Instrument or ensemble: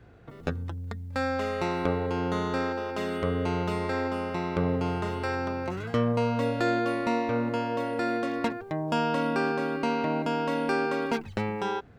acoustic guitar